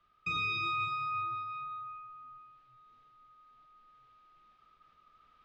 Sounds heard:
keyboard (musical), musical instrument, music